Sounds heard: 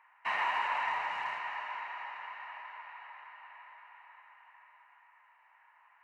breathing, respiratory sounds